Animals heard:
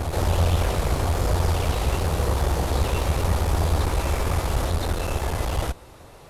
Red-eyed Vireo